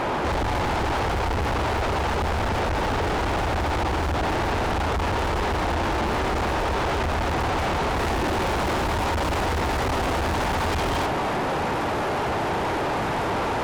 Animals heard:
Blue Jay